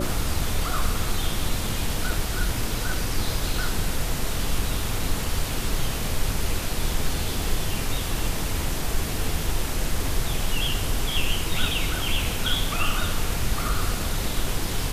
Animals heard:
American Crow, Chestnut-sided Warbler, Scarlet Tanager, Veery